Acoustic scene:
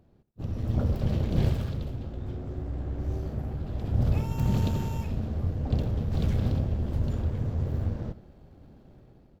bus